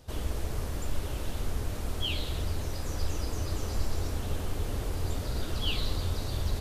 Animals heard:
Nashville Warbler, Ovenbird, Red-eyed Vireo